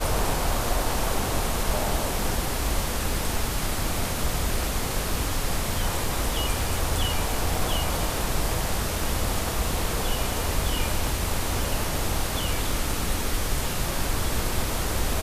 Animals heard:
American Robin